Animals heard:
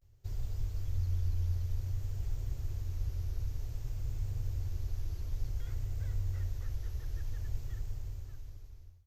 Erckel's Francolin, Hawaii Amakihi